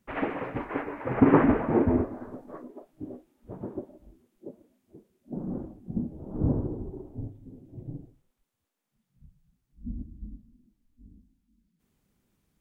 Thunderclap 8(Eq,MS,dns)
Thunderclap, without the sound of rain. This thunderclap is part of thunderstorm recording:
The recording was made at night on the veranda of a country house in an open area, near from Ekaterinburg(Russia). Recorded on Tascam DR-05x. This is a version of the recording that does not use dynamic range compression. Enjoy it. If it does not bother you, share links to your work where this sound was used.
Note: audio quality is always better when downloaded.
ambiance, ambience, ambient, atmosphere, field-recording, raindrops, rolling-thunder, sound, thunder-storm, thunderstorm, weather, wind